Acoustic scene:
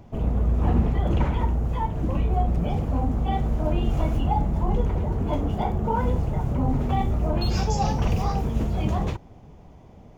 bus